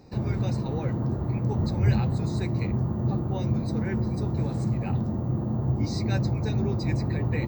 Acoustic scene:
car